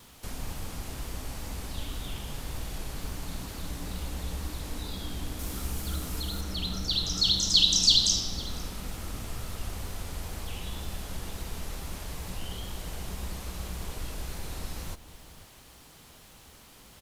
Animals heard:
American Crow, Blue-headed Vireo, Ovenbird